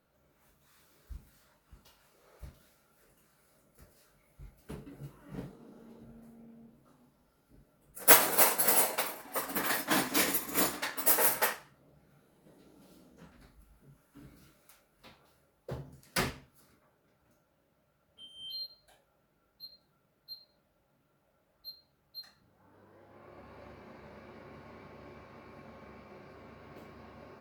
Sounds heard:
cutlery dishes, footsteps, microwave, wardrobe drawer open close